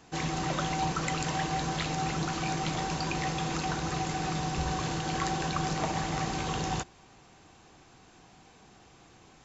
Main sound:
pump